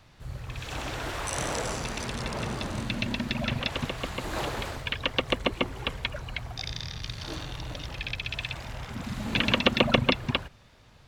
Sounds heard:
boat and water vehicle, vehicle